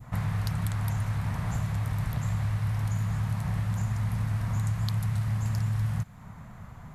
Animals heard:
Northern Cardinal